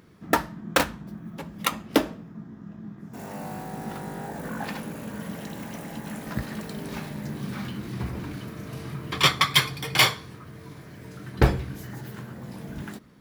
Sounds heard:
coffee machine, cutlery dishes, light switch, running water, wardrobe drawer open close